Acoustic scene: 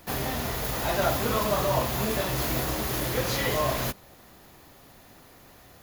restaurant